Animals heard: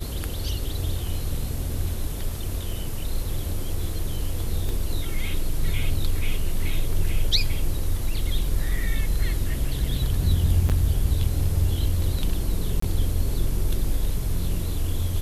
Erckel's Francolin, Eurasian Skylark, Hawaii Amakihi